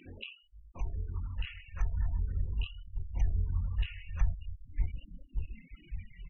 a groove in 12/8 built from a slamming refrigerator sound and a cue ball hit on the pool table. at 150bpm
12, 150bpm, 8, ball, cue, fridge, refridgerator